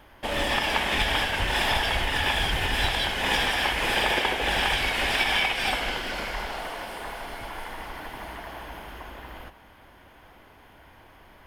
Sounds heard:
train, rail transport, vehicle